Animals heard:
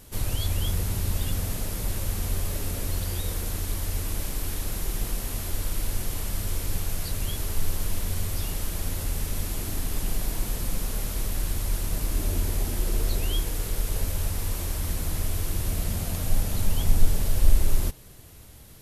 Hawaii Amakihi, House Finch